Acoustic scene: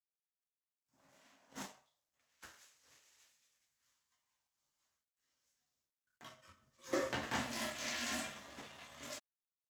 restroom